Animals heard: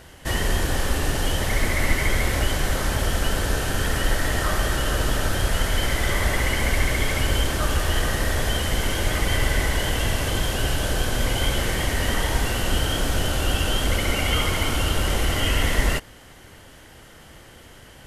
Canada Goose